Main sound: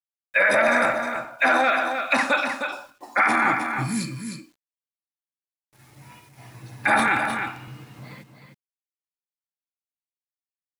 cough